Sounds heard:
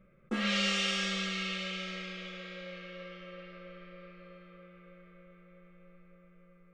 gong, percussion, musical instrument, music